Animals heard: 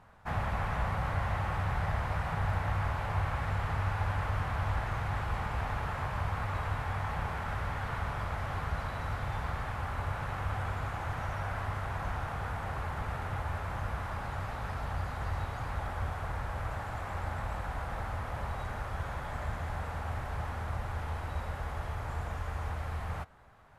Black-capped Chickadee, Ovenbird